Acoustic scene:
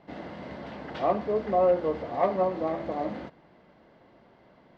restaurant